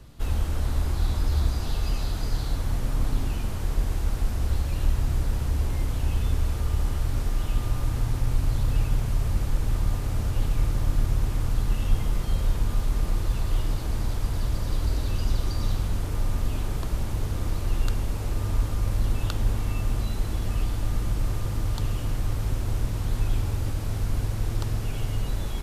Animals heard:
Hermit Thrush, Ovenbird, Red-eyed Vireo